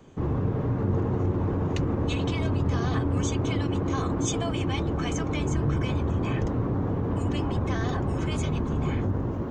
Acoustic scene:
car